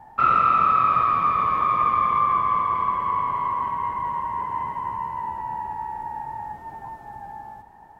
Recorded some really strong wind making freaky howling sound in my doorway
weather storm wind nature old-house deserted
deserted, howl, nature, storm, weather, wind